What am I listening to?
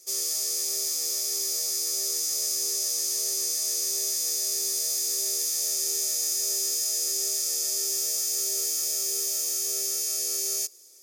3x256 500k reso 20000hz y freq float 1pointfloat
Sound created from using the rings of Saturn as a spectral source to a series of filters.
The ring spectrogram was divided into three color planes, and the color intensity values were transformed into resonant filter cutoff frequencies. In essence one filter unit (per color plane) has 256 sounds playing simultaneously. The individual filters are placed along the x-axis so, that the stereo image consists of 256 steps from left to right.
In this sound of the series the spectrum was compressed to a range of 20 - 20000 hz. A small variation in certain divider factor per color plane is introduced for a slight chorus like effect.
chorus-effect, experimental, fft, filter, noise, planet, resonance, resynthesis, saturn, space